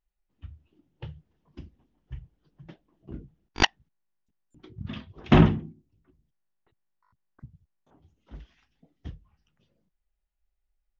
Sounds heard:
door open close, footsteps